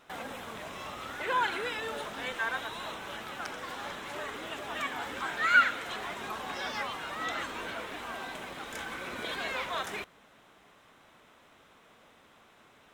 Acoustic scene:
park